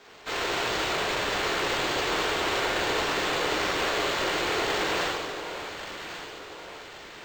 Rushing Stream Water
Elaine, Field-Recording, Koontz, Park, Point, University